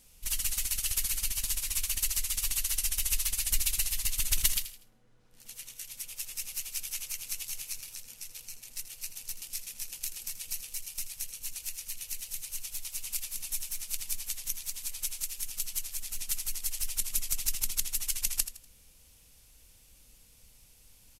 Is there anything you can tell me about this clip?
grabacion de un salero. Field-recording of salt
sal, salero, salt